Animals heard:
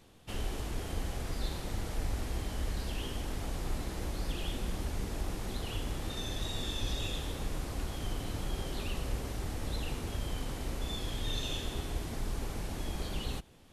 Blue Jay, Red-eyed Vireo